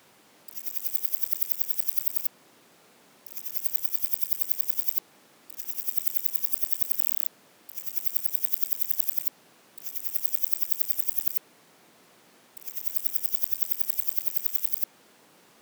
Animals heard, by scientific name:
Parnassiana coracis